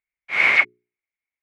Attack Zound-68
A burst of noise suitable for clicks'n'cuts music. This sound was created using the Waldorf Attack VSTi within Cubase SX.
electronic, soundeffect